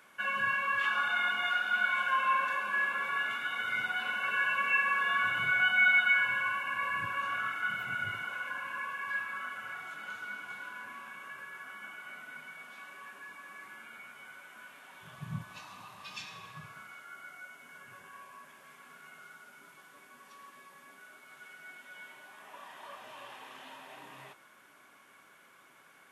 long gone siren
From the balcony of my apartment, you always hear the sounds of the crime and chaos of the city, here are a few sirens sweeping away in the night. A Sony stereo microphone connected to a iriver 799. Processed in DAW to remove some white noise.
urban, long-sweep, siren, city